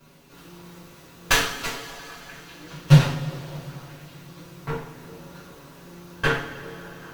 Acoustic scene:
kitchen